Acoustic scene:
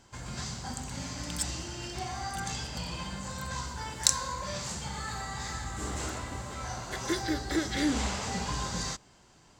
restaurant